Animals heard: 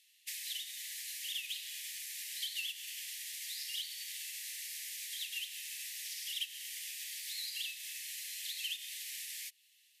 Red-eyed Vireo